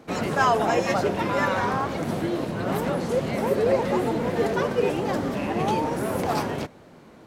140812 Vienna StefansplatzAida F
4ch surround recording of the Stefansplatz in Vienna/Austria, near the Café Aida. It's a weekday afternoon in summer, lots of people are walking around the recorder on diverse shopping errands.
Recording conducted with a Zoom H2.
These are the FRONT channels, mics set to 90° dispersion.